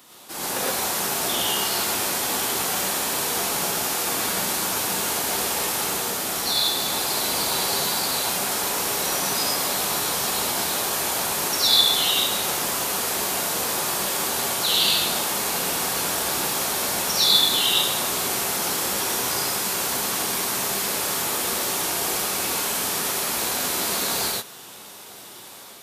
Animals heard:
Black-throated Green Warbler, Blue-headed Vireo, Ovenbird